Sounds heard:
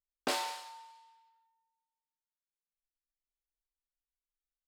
snare drum, drum, percussion, musical instrument, music